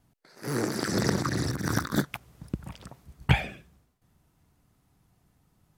Drinking a glass of water. Cleaned with floorfish.